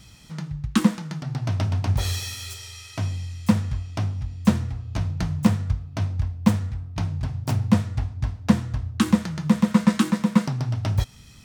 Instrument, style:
drum kit, rock